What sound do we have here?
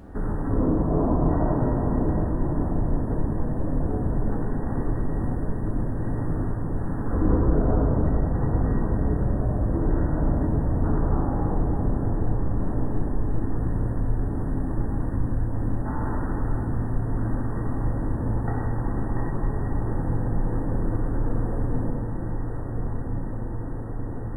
Abandoned Metro Tunnel 04
Abandoned Metro Tunnel
If you enjoyed the sound, please STAR, COMMENT, SPREAD THE WORD!🗣 It really helps!